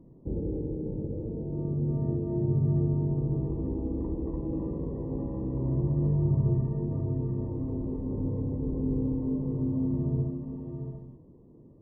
suspense metallic underwater